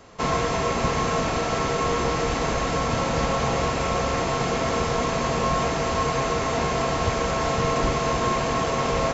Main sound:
fan